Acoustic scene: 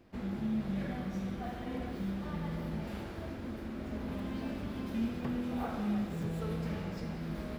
cafe